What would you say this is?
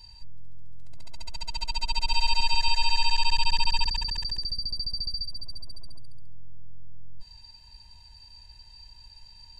Data Tones
Tones extracted from a video file imported to audacity as Raw Data.
data, raw, drone, artificial, processed, synthetic, tones, ambient